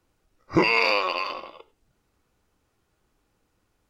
Zombie Hit
sound of a zombie getting hit
Hit, Undying, Zombie